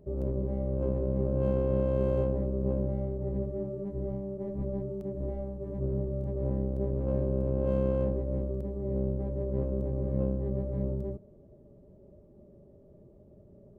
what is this
VintageSpaceStation Low
Part of assortment of sounds made with my modular synth and effects.